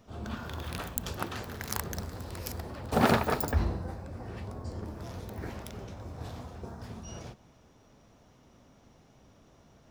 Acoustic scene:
crowded indoor